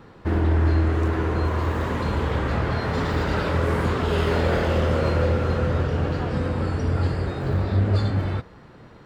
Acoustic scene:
street